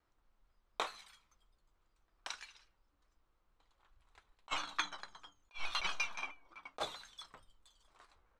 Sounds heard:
shatter, glass